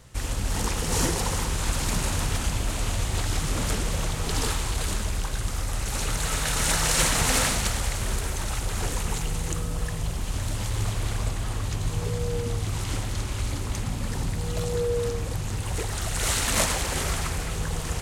Waves med sloshy bell harbour sound low tide Saint John 190924
Light waves, bell and kind of humming from a bouy maybe a mile out, harbour. Stereo spaced EM172s.
bell, waves, harbour